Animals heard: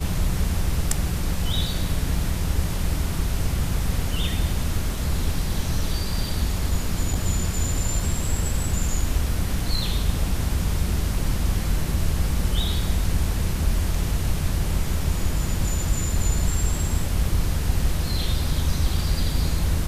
Black-throated Green Warbler, Blue-headed Vireo, Golden-crowned Kinglet, Ovenbird